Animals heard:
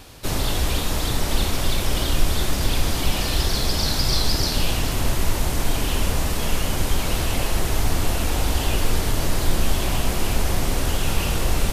Ovenbird, Red-eyed Vireo